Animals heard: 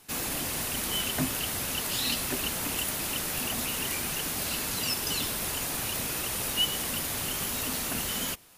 Yellow-breasted Apalis